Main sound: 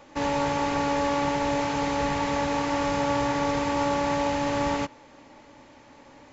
fan